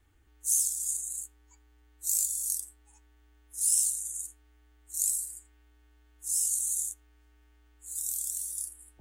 This is a recording of a servo motor sweeping. Make to use it on your projects!
sweep, motor, Servo